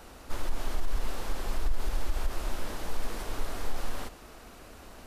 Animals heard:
Canada Warbler